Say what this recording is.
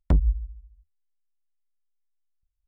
SemiQ kicks 1.
A small mini pack of kicks drum kick kit
drum, drumset, kit, pack, percussion, set